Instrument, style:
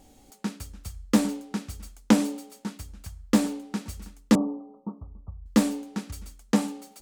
drum kit, latin